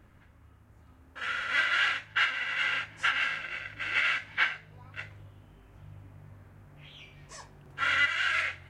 Papuan Hornbill 3
The harsh call of the Papuan Hornbill. Recorded at Le Jardin D'Oiseaux Tropicale in Provence.